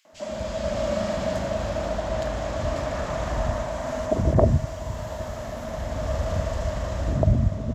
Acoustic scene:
street